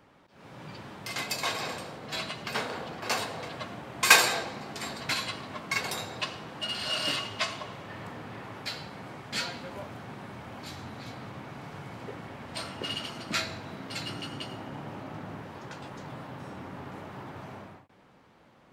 Fer-Bruits2
Manipulation of metal stuff in a building site recorded on DAT (Tascam DAP-1) with a Rode NT4 by G de Courtivron.
building, iron, metal, noise, site, work